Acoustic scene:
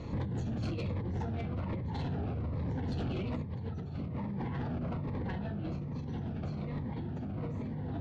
bus